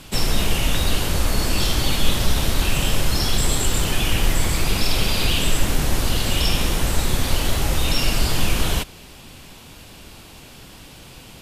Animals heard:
American Robin, Black-throated Green Warbler, Red-eyed Vireo, Unknown